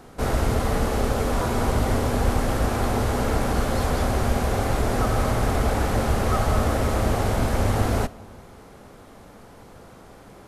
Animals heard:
Canada Goose